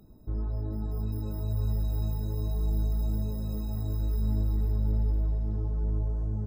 relaxation music #45
Relaxation Music for multiple purposes created by using a synthesizer and recorded with Magix studio. Edited with Magix studio.
meditation, meditative, relaxation, relaxing